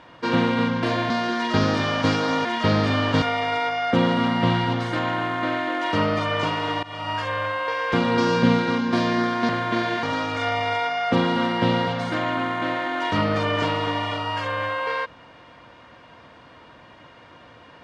loop made with alicias keys , abakus soft synth and a wee flute in ableton